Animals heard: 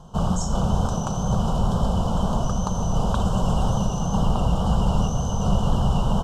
Rufous-capped Warbler